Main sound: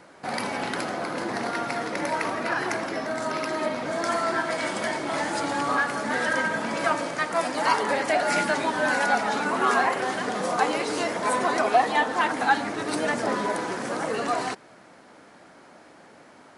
singing